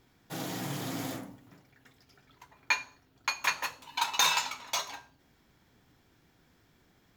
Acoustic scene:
kitchen